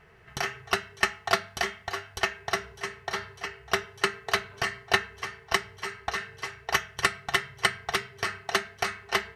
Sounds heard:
clock, mechanisms